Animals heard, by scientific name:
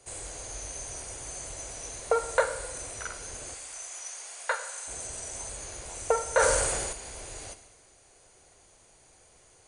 Boana faber